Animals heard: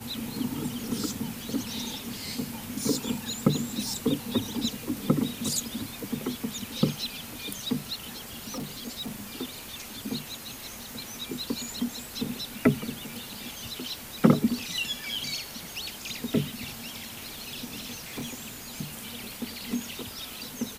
Scarlet-chested Sunbird, White-headed Buffalo-Weaver